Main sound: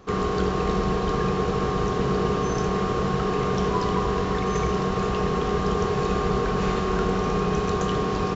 pump